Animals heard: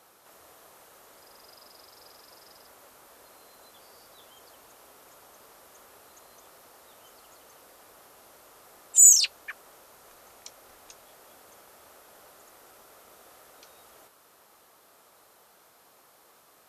American Robin, Dark-eyed Junco, White-crowned Sparrow